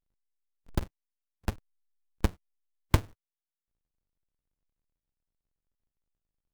This is the sound a pumpkin makes when you whack it good. Why not record everything?